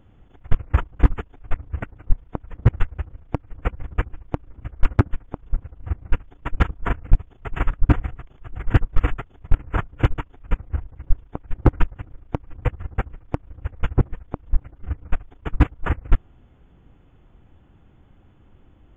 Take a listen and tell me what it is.
texture minimal pattern 001
Processed texture. Feels more like a pattern.